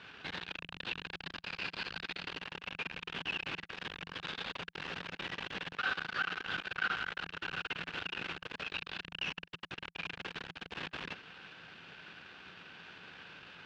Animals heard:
American Crow, American Robin, Pine Warbler, Red-eyed Vireo, Red-winged Blackbird, Wood Thrush